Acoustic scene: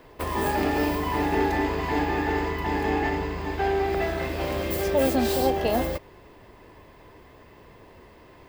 car